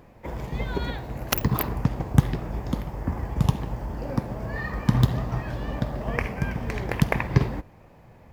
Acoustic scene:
park